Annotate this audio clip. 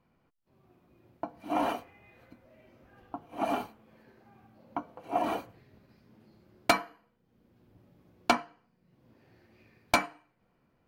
Sliding Metal Cup Hit Table at the End
Sliding a metal cup or mug on a wooden table with a bang on the end.
Recorded using Hi-Q app by Audiophile on a Samsung Galaxy S7.
Bang, Cup, Metal, Mug, Slide, Sliding, Table, Wooden